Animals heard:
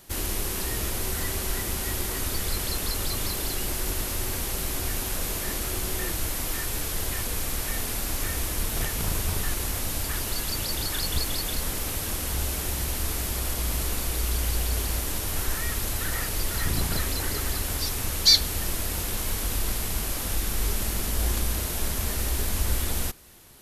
Erckel's Francolin, Hawaii Amakihi